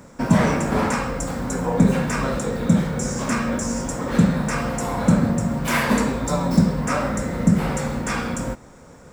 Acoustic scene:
restaurant